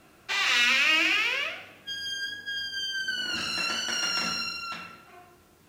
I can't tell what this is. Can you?
A loud squeaky door shutting
Door-shutting, Door-squeak